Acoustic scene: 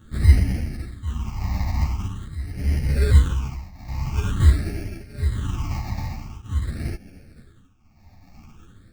car